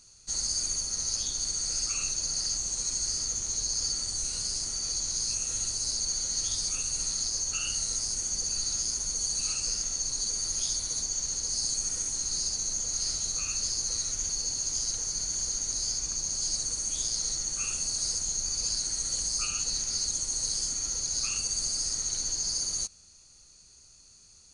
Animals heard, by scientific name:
Adenomera marmorata, Boana faber